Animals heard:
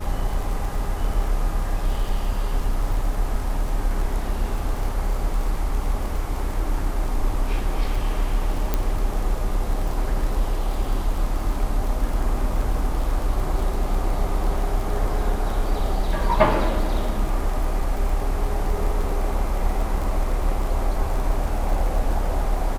Ovenbird, Red-winged Blackbird